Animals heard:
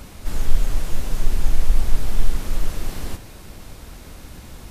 Black-and-white Warbler